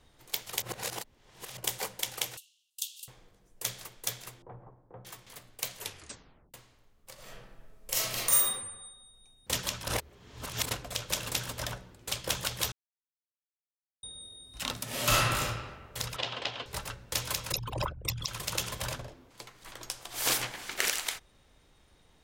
OLD Typewriter ALL
Old Typewriter: Scroll in the paper, typing, end line bell, Scroll out the paper
typing, Typewriter, Old